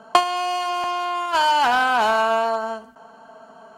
pum aaaa
voice samples for free use